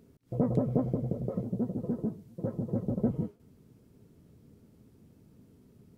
PLASTIC SHAKING 002
The source was captured at very close range with the Josephson C720 microphone through NPNG preamplifier and into Pro Tools via Frontier Design Group converters. Final edits were performed in Cool Edit Pro.
shake, shaking, flip, flex, clear, cd, shaker, wobbling, vibrating, vibrate, wobbly, flexed, flipping, thin, flexing, wobble, vibration, disk, disc, polycarbonate, plastic, vinyl, wobbler